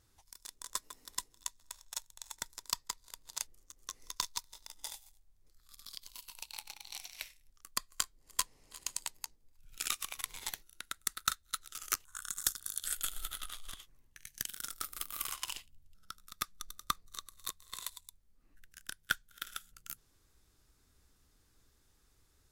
Chomping on celery. Most of the breathing and chewing have been edited out. Enjoy!